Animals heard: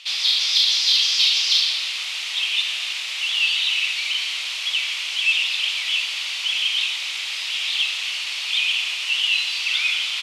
American Crow, Ovenbird, Red-eyed Vireo, Rose-breasted Grosbeak, Scarlet Tanager